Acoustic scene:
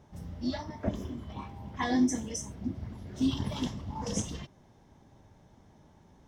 bus